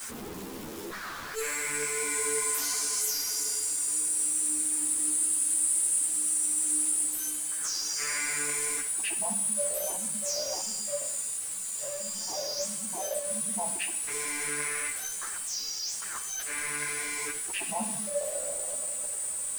elektronische reel
Created with the Make Noise Tape & Microsound Music Machine for use in the Make Noise Morphagene.